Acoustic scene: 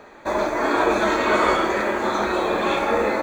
cafe